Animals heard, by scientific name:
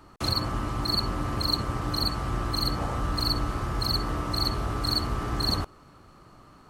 Gryllus pennsylvanicus